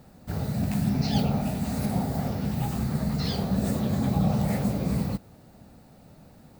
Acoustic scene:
park